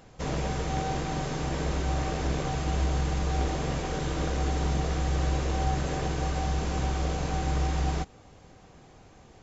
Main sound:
fan